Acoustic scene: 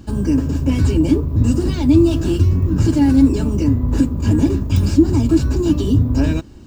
car